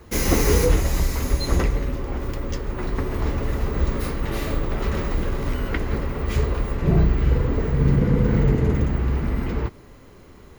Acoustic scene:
bus